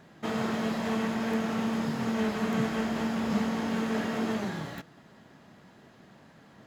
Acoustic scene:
cafe